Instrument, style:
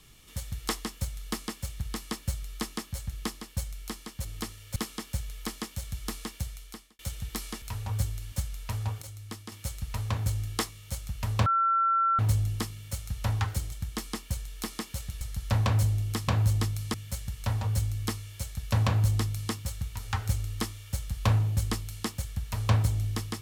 drum kit, afrobeat